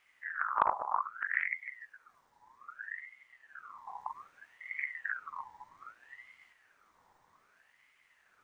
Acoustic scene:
residential area